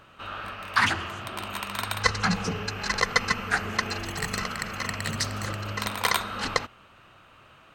Forcefield destroyed loop
Heavily relying on granular synthesis and convolution
ambience, broken, destoryed, forcefield, loop, magic, spell